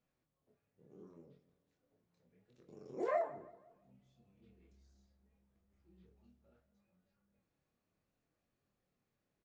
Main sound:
dog bark